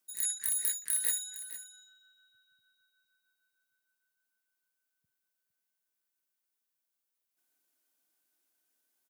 Bike bell 11
Bicycle bell recorded with an Oktava MK 012-01